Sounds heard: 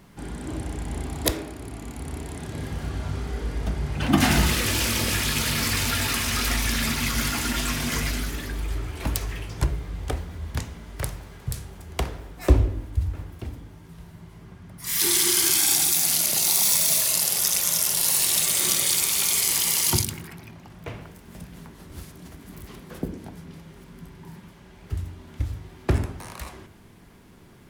footsteps, light switch, running water, toilet flushing